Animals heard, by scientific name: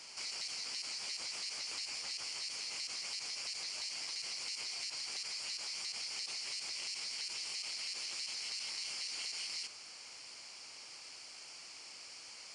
Cicada orni